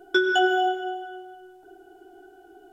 You can use it as a 'ting' for your radiostation etc.
You do not need to display my name in your published works.